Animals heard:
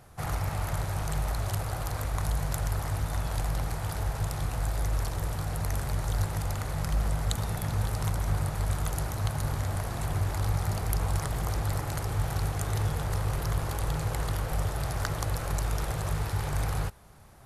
Blue Jay